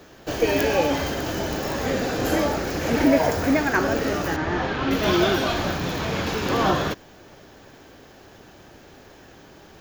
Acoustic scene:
restaurant